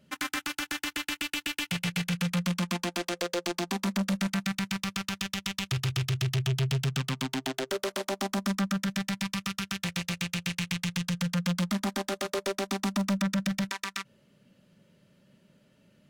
Happy Trance - Bass Chord Progression - 120bpm
Part of the Happy Trance pack ~ 120 Bpm
These is an original, rhythmatic, catchy bassline in 16ths, ready to be built looped & upon
bass, pluck, plucked, electronic, bassline, harmony, synthesized, arpeggiator, rhythm, 120bpm, music, EDM, 16th, melody, synth, progressive, catchy, 16ths, happy, original, fun, accompany, trance, progression, chord, synthwave, rhythmatic, pop, upbeat